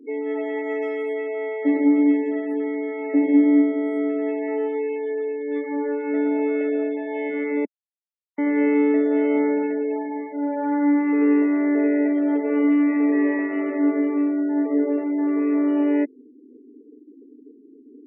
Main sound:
violin